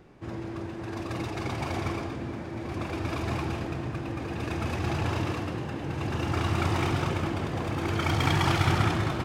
Old Diesel Train Departure
BR Class 37 departing Preston train station
Class-37, Departure, Locomotive